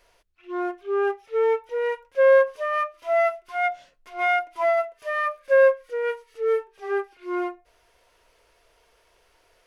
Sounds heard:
wind instrument and woodwind instrument, musical instrument, music